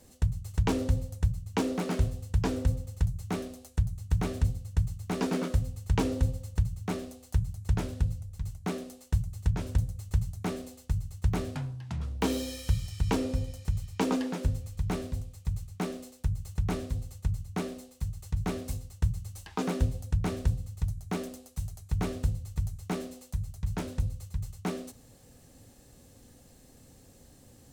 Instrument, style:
drum kit, rock